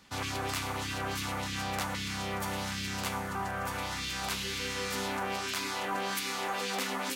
OHC 379 - Triumphant
Experimental Guitar Beat Synth
Beat, Synth